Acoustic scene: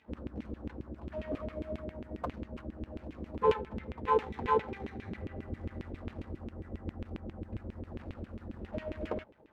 car